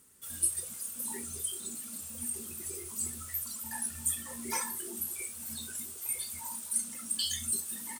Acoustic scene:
restroom